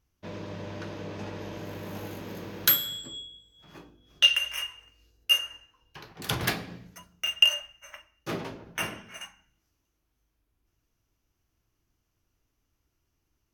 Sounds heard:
cutlery dishes, microwave